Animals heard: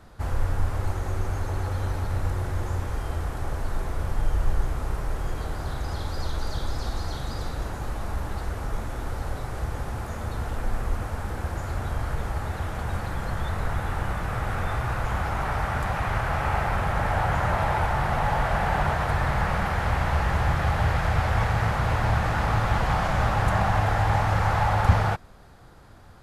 Ovenbird